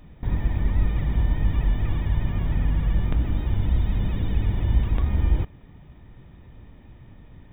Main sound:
mosquito